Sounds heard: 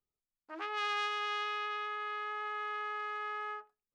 trumpet, brass instrument, musical instrument, music